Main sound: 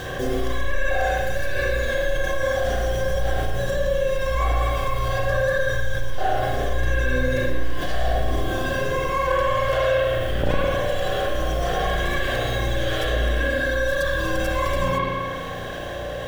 mosquito